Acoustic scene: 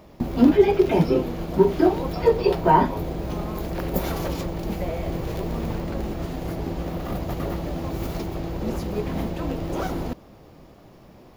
bus